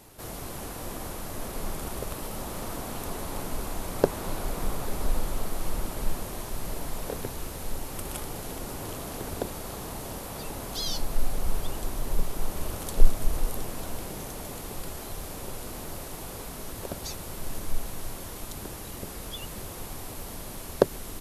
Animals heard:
Hawaii Amakihi